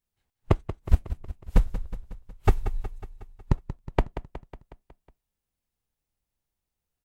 Oven Mitt Impact
Recording of a pair of oven mitts being hit together. Might be useful in a game as an inventory sound.
Used Audacity's noise removal filter to to remove background noise.
For this file, I isolated the samples I liked and left a small gap of silence between them for separation later.